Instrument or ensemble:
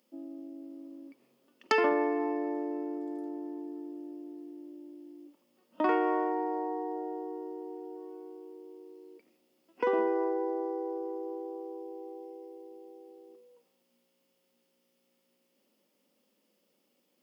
electric guitar